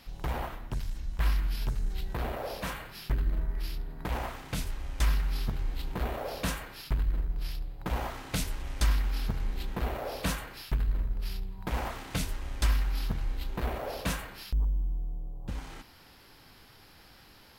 Dirty grinding beat loop
I've been working on a plugin for Unity to allow users to create short loops from arrangements of other loops. Seems to be working pretty well, pretty much like a low-tech version of Acid. Anyways, this was a little arrangement I made as a test, and I kinda like it so I thought I'd post it here for feedback and such.
126bpm, background, break, game, grind, industrial, loop, music, test